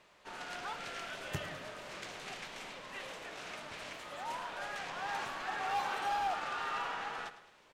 Norwegian football match/soccer game ambience
General ambience recorded from the football match between Viking and Sarpsborg on Sunday November 11th at the Viking football stadium in Stavanger, Norway. The ambience was recorded with the Zoom H6 and its XY stereo capsule.
game, norway, tippeliga, viking, xy